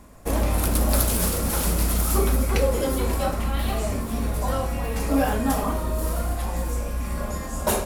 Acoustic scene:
cafe